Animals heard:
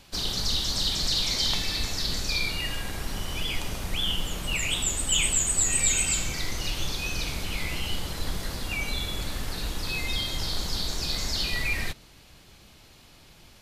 Black-and-white Warbler, Black-throated Green Warbler, Ovenbird, Rose-breasted Grosbeak, Scarlet Tanager, Wood Thrush